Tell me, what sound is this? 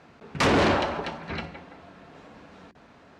Door Slam
This is the sound of my dorm room door being slammed as heard from the hallway side
Recorded on a cannon camcorder
Door, Dorm, Loud, Room, Slam, Slamming